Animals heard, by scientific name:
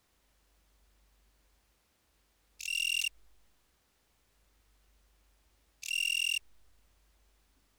Oecanthus pellucens